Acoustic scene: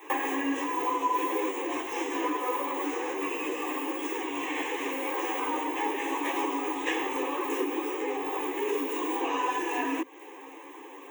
cafe